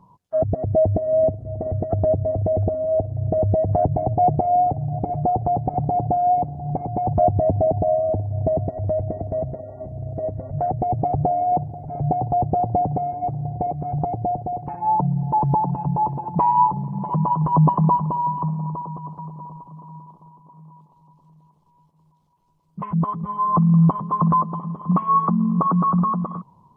space signals
signals, wave